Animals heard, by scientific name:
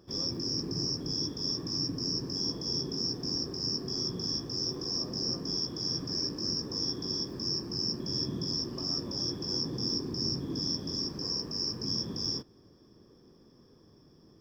Eumodicogryllus bordigalensis